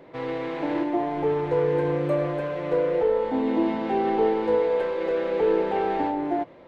Twlight Piano loop
film, harmony, music, sleep, atmosphere, piano-loop, song, movie, cinematic, forest, sample, Piano, atmospheric, moon, dramatic, loop, midnight, low-fi, serenity, orchestra, fairy, cello, peace, suspense, video-game, dark, moonlight, strings, fantasy, ambient